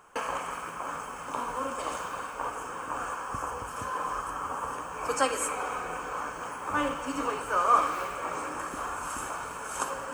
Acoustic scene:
subway station